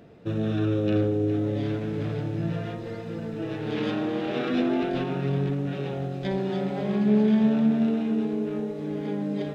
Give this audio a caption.
two tracks of guitar sliding sounds, with lots of panning. I was looking for a 'drunk in bed' effect